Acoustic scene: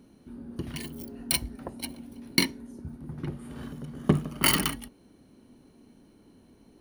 kitchen